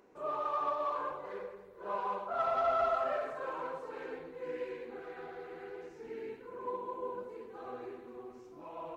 National anthem of my country, Romania. Sung by mixed choir, I guess.
for more info.